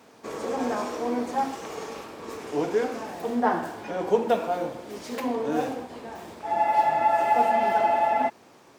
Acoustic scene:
subway station